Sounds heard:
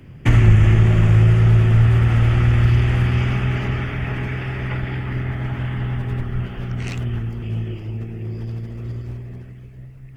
truck, vehicle, motor vehicle (road)